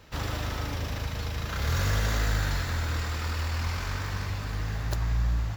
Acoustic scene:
street